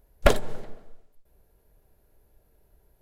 snd ImpactSmallWall03
metal impact of a wheelchair with wall, recorded with a TASCAM DR100